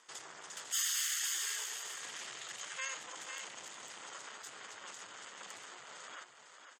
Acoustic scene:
bus